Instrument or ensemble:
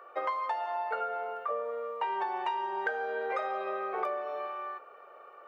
solo piano